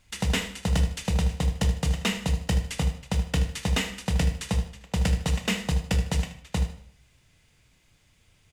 This was a loop I chopped up in Garageband. I don't have a beat slicer so I reduced the loop to its individual hits by zooming in and rearranging it. Then the loop was doubled and different effects applied to mangle it beyond recognition.